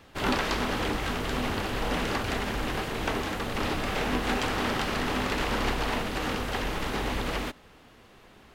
Rain On Skylight
A stereo recording of rain on a skylight. Rode NT-4 > Shure FP 24/SD Mix Pre > Sony PCM M10